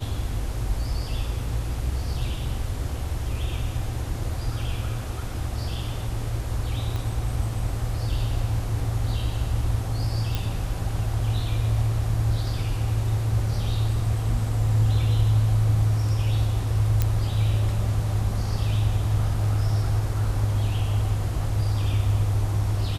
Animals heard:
Red-eyed Vireo